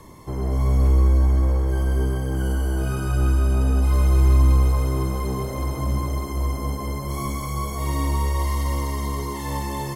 Suspense strings
A suspense style cinematic tune played on keyboard with strings sound.
background, cinematic, dark, drama, film, music, score, sinister, strings, suspense, synth, tense